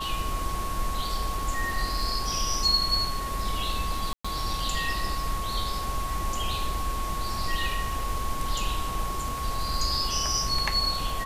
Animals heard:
Black-throated Green Warbler, Blue Jay, Hermit Thrush, Red-eyed Vireo, Yellow-rumped Warbler